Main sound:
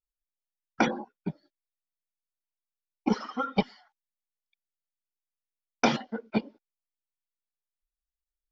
cough